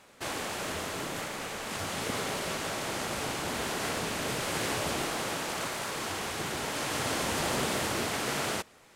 TRACK02 SHORE LOOP 01 2-52
This was recorded with two Behringer measurement mics. Located about 30 meters from the surf.